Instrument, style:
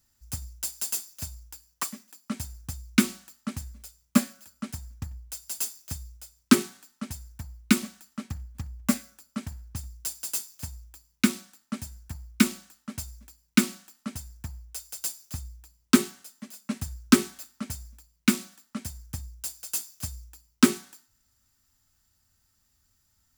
drum kit, neworleans